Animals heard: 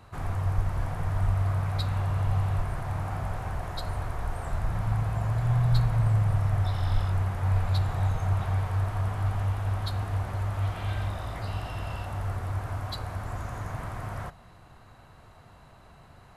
Red-winged Blackbird, Tufted Titmouse